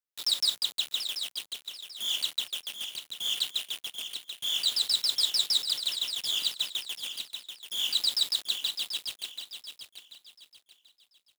Canary doorbell
electric, doorbell, canary